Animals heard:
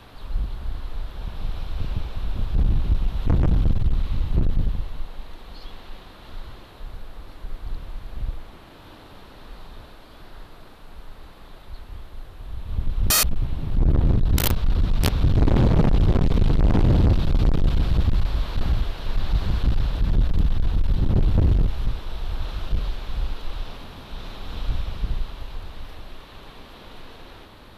Eurasian Skylark, Hawaii Amakihi